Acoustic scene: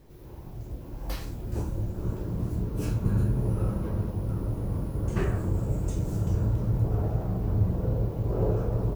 elevator